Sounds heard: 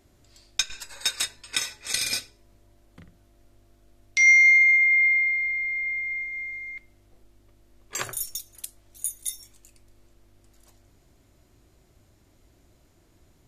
cutlery dishes